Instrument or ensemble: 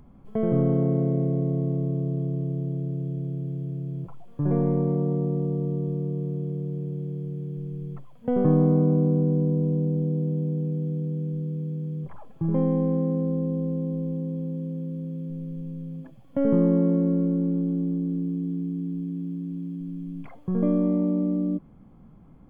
electric guitar